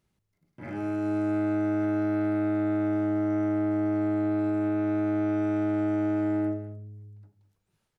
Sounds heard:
bowed string instrument, musical instrument, music